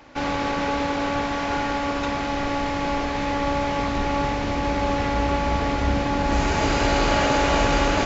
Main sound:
fan